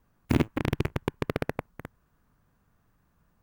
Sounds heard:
fart